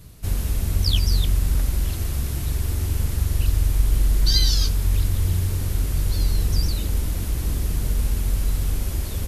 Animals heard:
Eurasian Skylark, Hawaii Amakihi, House Finch, Warbling White-eye